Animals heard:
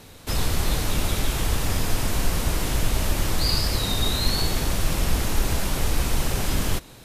Eastern Wood pewee, Mourning Warbler